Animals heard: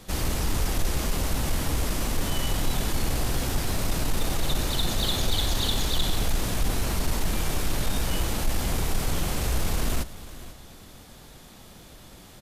Eastern Wood pewee, Hermit Thrush, Ovenbird